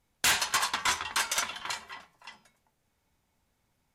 Fire Poker crash.1
Close-proximity recording of a Fire poker being forcefully put back into the set of fire utensils. Rattling of the set is stopped abruptly.